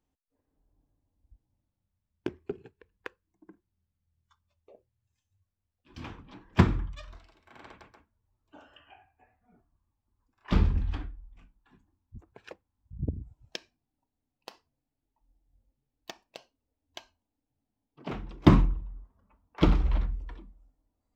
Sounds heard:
door open close, light switch